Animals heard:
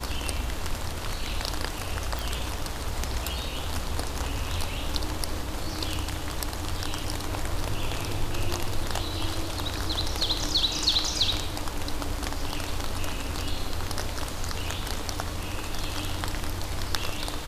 Ovenbird, Red-eyed Vireo